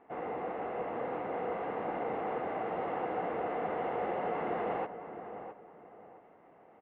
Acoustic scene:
subway station